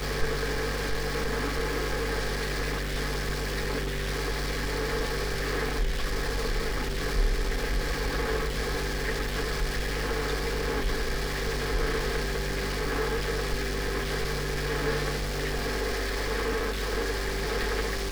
Refrigerator from inside
Redorded inside an old, small and empty refrigerator. A boiling, gurgling, or knocking sound can be heard.
berlin, buzz, cold, drone, empty, field-recording, fridge, german, germany, gurgling, hum, inside, machine, noise, old, refrigerator, small